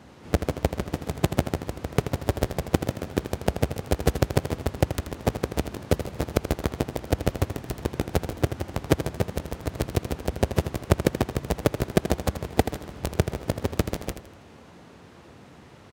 1920 33 rpm record crackle (high wear)
A record crackle I built in Audacity. The year and rpm are in the file name.
hiss, warp, wear